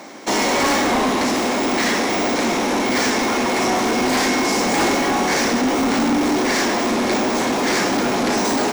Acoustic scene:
cafe